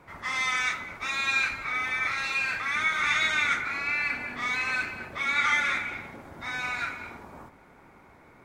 Australian Ravens defending their territory.
The Australian Raven (Corvus coronoides) is a passerine bird in the genus Corvus native to much of southern and north eastern Australia.
Measuring 46–53 centimetres (18–21 in) in length, it has all-black plumage, beak and mouth, as well as strong grey-black legs and feet. The upperparts are glossy, with a purple, blue, or green sheen, and it's black feathers have grey bases.
The Australian Raven is distinguished from the Australian Crow species by its throat hackles, which are prominent in adult birds.
Older adult individuals have white irises, while younger birds have dark brown irises.
Australia, Birds, Crow